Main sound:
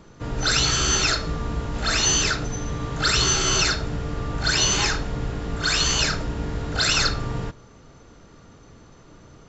slide rail